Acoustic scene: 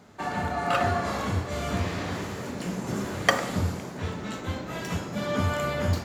restaurant